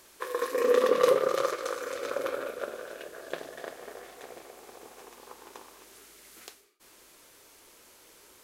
pouring bier
pouring a glas of beer
beer, glass, pouring